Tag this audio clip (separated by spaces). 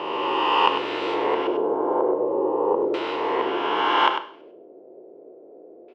field-recording grocery-store processed